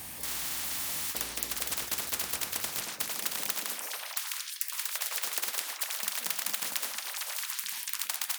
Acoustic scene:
restroom